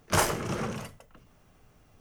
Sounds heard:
drawer open or close, domestic sounds and home sounds